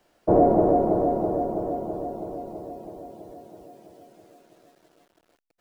ELEMENTS WIND 02 Space-Storm
Sound created for the Earth+Wind+Fire+Water contest
This file as been generated with Crystal vsti
3 oscillator with 3 noise wave-form
it share the same amplitude curve
but the filter envelope it's kinda different
each osc was panned, delayed and filtered by lfo
via modulation matrix
The result is a kinda windy soundscape
it coul be in handy for illbient and scores mainly
beatmapped at 120 bpm, exactly 1 minute long